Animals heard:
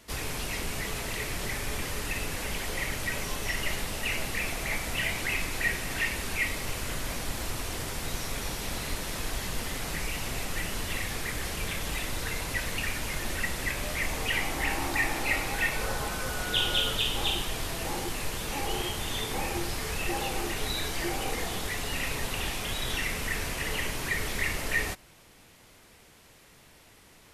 Yellow-whiskered Greenbul